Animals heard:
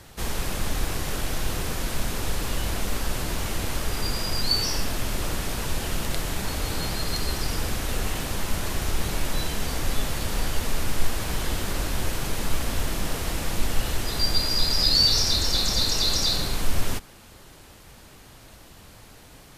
Black-throated Green Warbler, Hermit Thrush, Ovenbird, Red-eyed Vireo, Yellow-rumped Warbler